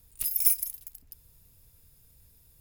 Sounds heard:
keys jangling, domestic sounds and home sounds